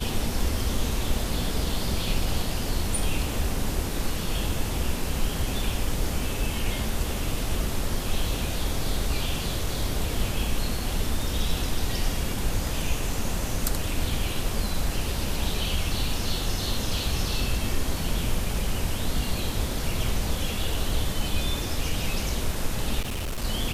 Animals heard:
Black-and-white Warbler, Black-throated Blue Warbler, Chestnut-sided Warbler, Eastern Wood pewee, Ovenbird, Red-eyed Vireo, Wood Thrush